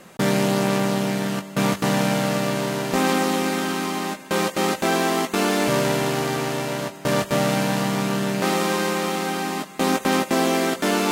Massive Synth
A synth loop made in FL Studio.
I've actually used this same sound for a couple songs. Enjoy!
instruments, jazzy, massive, native, synth